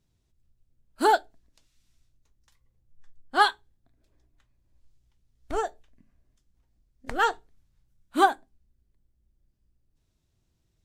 75-Murmur Surprise Man
Murmur Surprise Man